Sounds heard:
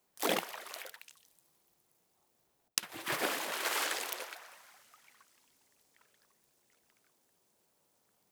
splash and splatter, liquid